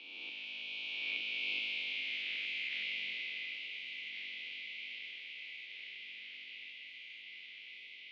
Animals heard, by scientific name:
Platycleis albopunctata